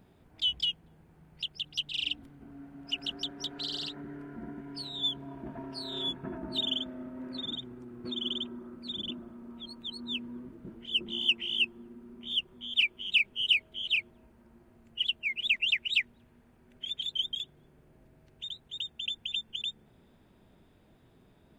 Northern Mockingbird's various different calls. This was taken 4-6-19 in Sebring, FL. Very good audio. This bird was perched on a video camera, singing directly into its microphone. I was in a truck with audio coming into the console, and immediately started tracking when I heard it.
field-recording, mockingbird, birdsong, bird